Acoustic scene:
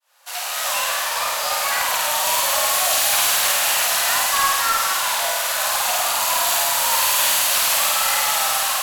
park